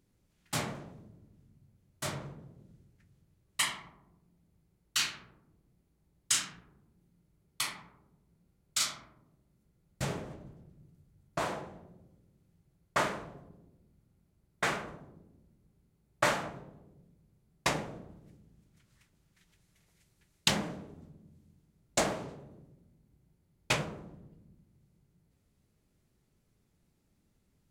Hitting a metal vent with various objects in various places.
impact, percussion, vent